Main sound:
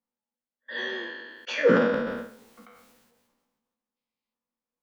sneeze